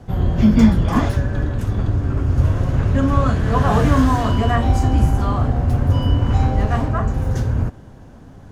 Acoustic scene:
bus